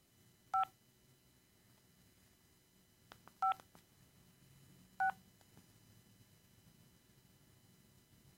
teclas e interferencia celular
grabación de un celular, sus teclas e interferencia. recording a phone, your keys and interference.
keys, celular, interferencia, cellphone, teclas